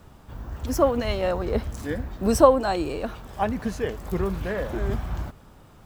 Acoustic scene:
residential area